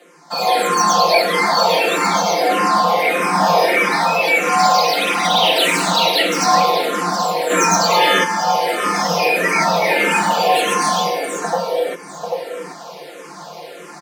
This is a short clip that can be used to establish a setting for a small old style village.
village, town, setting, design, background, foley, sound, theater